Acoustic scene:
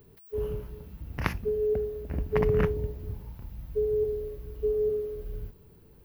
elevator